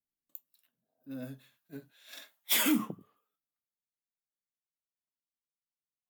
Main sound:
sneeze